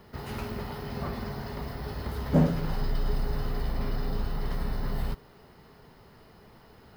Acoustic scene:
elevator